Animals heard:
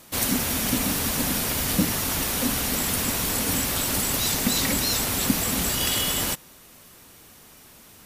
Eastern Violet-backed Sunbird